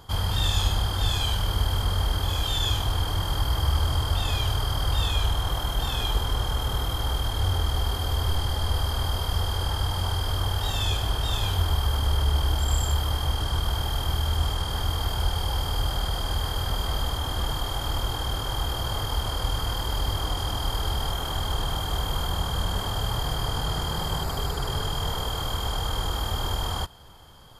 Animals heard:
Blue Jay, Cedar Waxwing